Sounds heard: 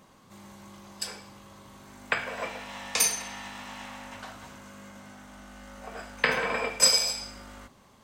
coffee machine, cutlery dishes